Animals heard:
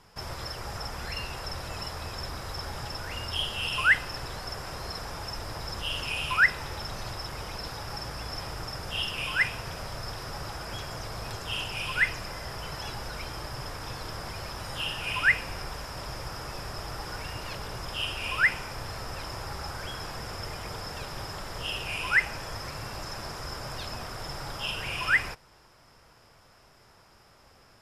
Slate-colored Boubou